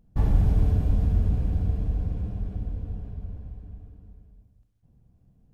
Woosh, Dark, Impact, Deep, Ghost.